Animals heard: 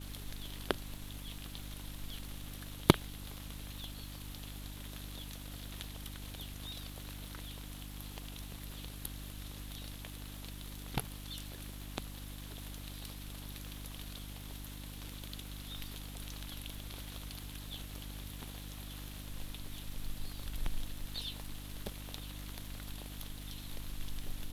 Hawaii Amakihi